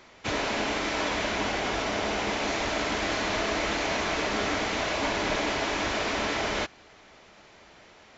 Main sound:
fan